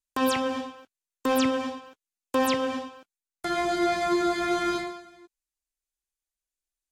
race countdown1
No need to mention me.
Simple race semaphore countdown.
This sound was made with Audacity Software, using a base sound and aplying some filters to it.
car, carreras, cars, coches, contador, countdown, counter, green, light, luces, luz, preparado, race, ready, red, roja, rojo, semaforo, semaphore, threetwoone, tresdosuno, verde